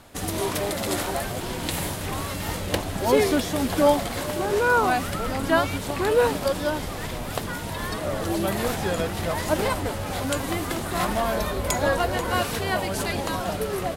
Ski resort-main kids gathering area 2
A field recording of the main gathering area of a french Alps ski resort. Peolpe chatting, people walking on snow, french language, kids, winter sports atmosphere. Recorded with a zoom H2 in X/Y stereo mode.
crowd, ski, field-recording, snow, zoom-h2, mountain, Alps, french-language, winter-sports, French-Alps, Ski-resort, kids, winter